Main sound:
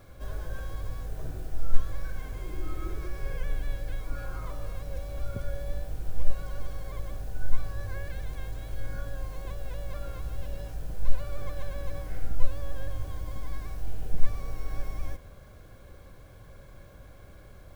mosquito